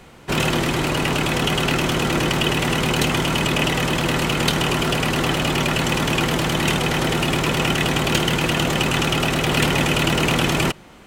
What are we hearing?
Old Tractor Starting and Engine Noises
Antique American tractor starting and engine noises. Recorded in Cullinan, South Africa. The owner was unaware of the model, only mentioned it's an American tractor that is over 40 years old.
Tractor, Vehicle, Start, Engine-noises, OWI